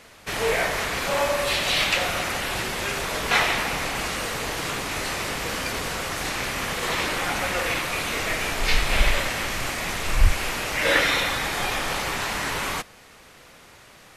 18.03.2010: about 16.00 tenement courtyard ambience on Górna Wilda street on Wilda district in Poznań (Poland). general ambience of the courtyard. The first one warmer day in that year. There are audible: two janitors who are coughing, barking dog, some puff-puff sound (I have no any idea from where) and the traffic sound in the background.
ambience, barking, city, coughing, courtyard, field-recording, janitor, noise, poland, poznan, squel, voices, wilda